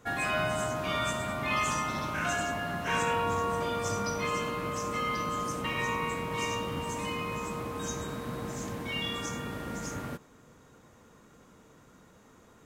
Bells Harnosand
Played from the church tower in Härnösand, sweden, every morning between june-august. Lovely to wake up to.
Recorded from my bedroom window in 2001
Audio.Technica AT825 microphone into a Tascam DA-P1 DAT-taperecorder.
bells, churchbells, hymns